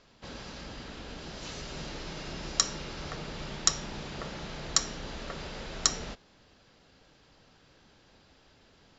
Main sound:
valve